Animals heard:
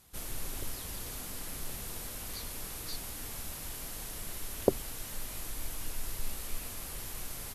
Eurasian Skylark, Hawaii Amakihi